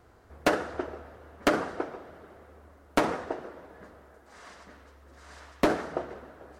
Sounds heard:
fireworks, explosion